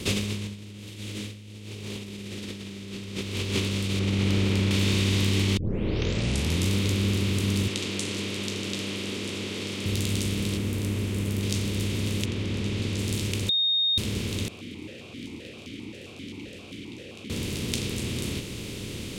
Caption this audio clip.
2012-04-05 rainy night by a bank
On a rainy evening I set up my mics under a roof near a street and recorded the traffic going past. The street is one way and the traffic passes from right to left. Recorded with AT4021 mics into a modified Marantz PMD661 and edited with Reason.
bus, cityscape, drip, field-recording, phonography, rain, splash, street, traffic, truck